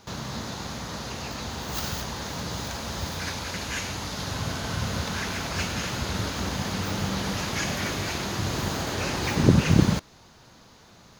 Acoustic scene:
park